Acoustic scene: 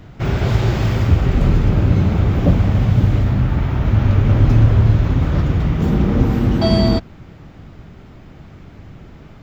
bus